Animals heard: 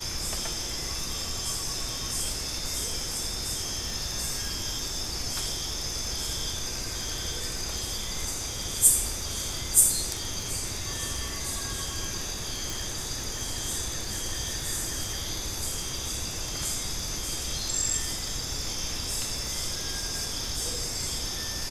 Amazonian Motmot, Amazonian Pygmy-Owl, Buff-throated Woodcreeper